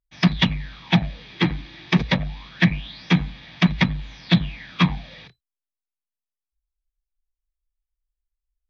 Percussion Loop1
A repeatable drum loop created using a Pure Leaf tea bottle, and a Samson USB studio microphone. Recorded on 8/22/15. Altered using Mixcraft 5.
altered, bottle, cleaner, container, drum-loop, drums, improvised, percussion-loop, percussive, recording